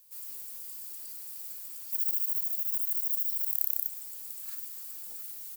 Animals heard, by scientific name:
Poecilimon jonicus